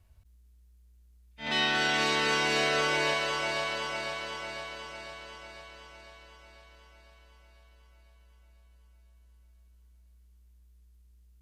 Ringing D6 Chord
A heavily processed D6 chord played on a Stratocaster with noiseless pickups and processed through a DigiTech GSP 2101 ProArtist tube processor at 11:45PM here in Collingswood, NJ, USA.
chord, drone, guitar